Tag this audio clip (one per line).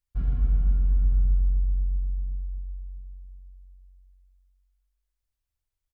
bass
dismay
eerie
emphasis
hit
horror
jump
low
oh-dear
scare
startle
stinger